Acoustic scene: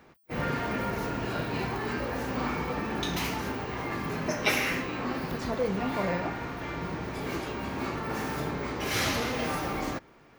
cafe